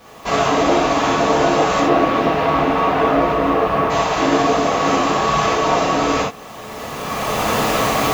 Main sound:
pump